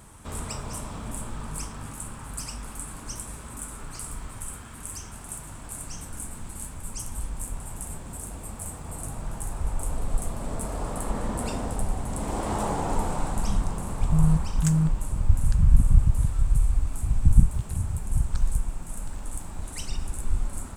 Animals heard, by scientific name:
Yoyetta australicta